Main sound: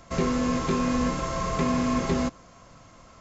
slide rail